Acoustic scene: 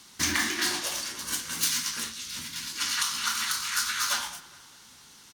restroom